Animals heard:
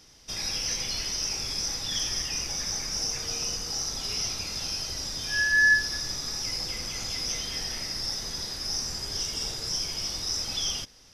Black-billed Thrush, Boat-billed Flycatcher, Buff-throated Saltator, Russet-backed Oropendola, Undulated Tinamou, White-winged Becard